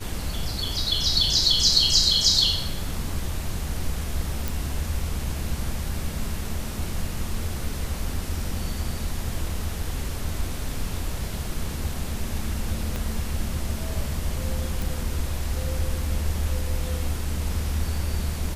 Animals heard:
Black-throated Green Warbler, Mourning Dove, Ovenbird